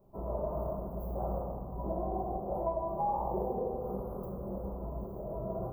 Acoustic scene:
elevator